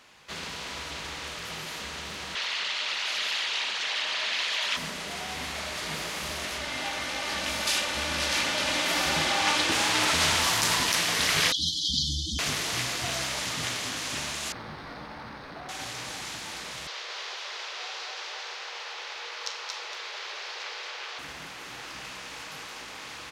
Sound of a soft rain on a street and a car drive by
rain, street, car